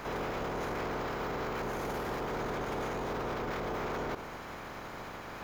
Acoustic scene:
elevator